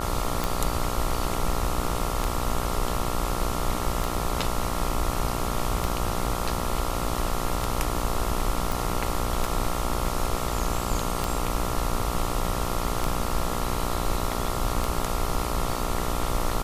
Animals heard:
Black-and-white Warbler, Black-throated Green Warbler, Winter Wren